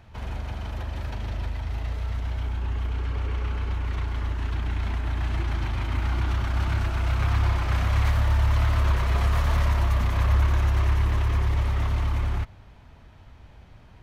Foley, Village, A Car, Passed By
Car, Public, Motor, Pass, Road, Countryside, Passing, Drive, Ride, Transport